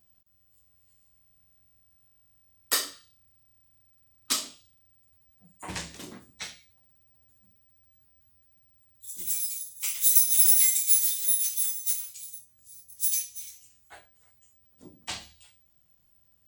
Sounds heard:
door open close, keychain, light switch